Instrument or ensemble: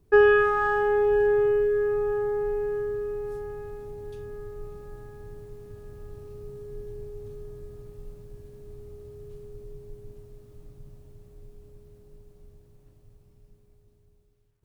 grand piano